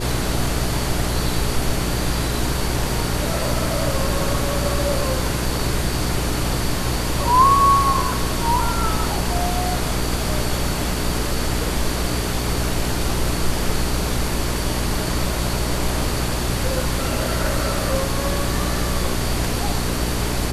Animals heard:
Common Potoo